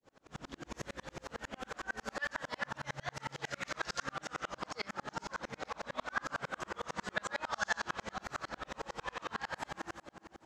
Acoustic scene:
crowded indoor